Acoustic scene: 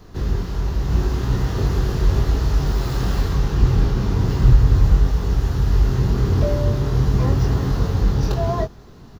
car